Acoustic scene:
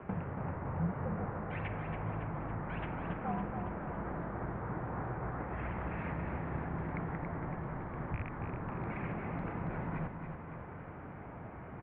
park